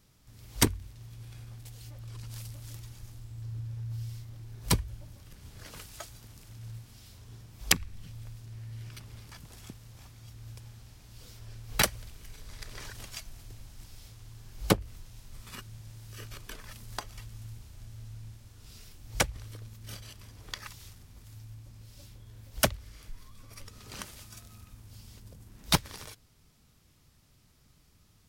Digging a hole in earth with a pick